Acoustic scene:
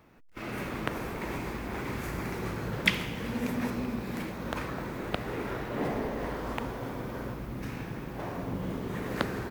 elevator